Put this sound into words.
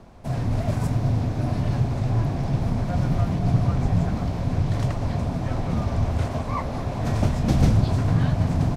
Ambience Train 1
It is taken inside the local train during the journey.
train, wagoon, transport, journey